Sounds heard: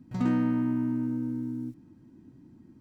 acoustic guitar, strum, guitar, plucked string instrument, musical instrument, music